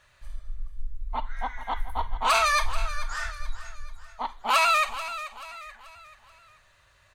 chicken clucking out an alarm call. Recorded on zoom recorder with the permission of the chicken.
chook, cluck, rooster